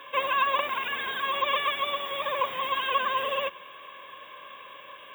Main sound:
mosquito